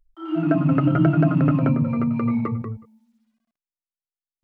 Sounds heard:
marimba and xylophone, mallet percussion, percussion, musical instrument, music